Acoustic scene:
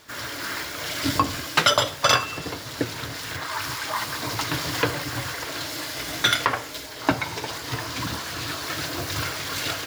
kitchen